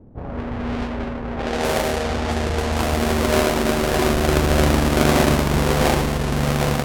Baustelle Propellerflugzeug Glocke entfernt
Construction site, propeller-driven airplane passing, metallic impacts, some voices in the background.